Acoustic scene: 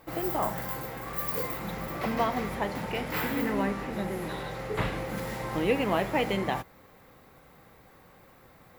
crowded indoor